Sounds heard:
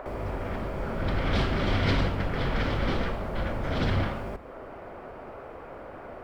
wind